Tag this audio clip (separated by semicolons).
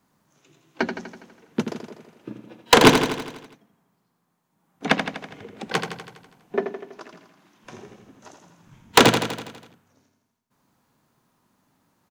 open; door; footsteps; close